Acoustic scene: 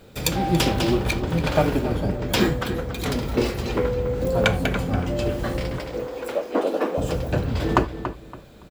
restaurant